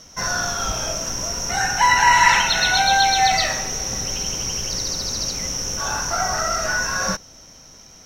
Amanhecer no bairro Curiachito.
Data: 02/jun/2016
Horário: 04:00
Gravado com gravador de mão Sony PCM-D50.
Som captado por: Maria Clara Arbex.
Este som faz parte do Mapa Sonoro de Cachoeira
Dawn in Curiachito neighborhood.
Date: Jun/02/2016
Time: 04:00 A.M.
Recorded with handy recorder Sony PCM-D50.
Sound recorded by: Maria Clara Arbex.
This sound is part of the Sound Map of Cachoeira City
amanhecer, ambience, birds, cicada, cigarra, curiachito, curiaxito, dawn, field-recording, galos, nature, natureza, p, roosters, ssaros, varanda